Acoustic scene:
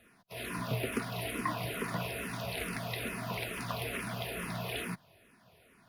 restroom